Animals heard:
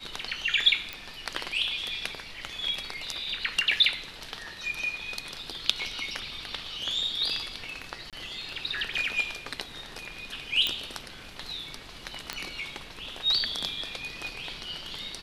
Apapane, Hawaii Amakihi, Iiwi, Omao